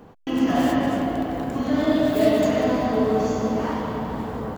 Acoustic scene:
subway station